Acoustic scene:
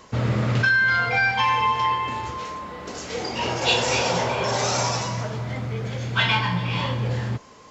elevator